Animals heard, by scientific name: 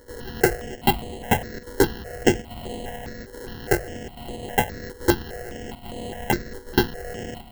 Boana faber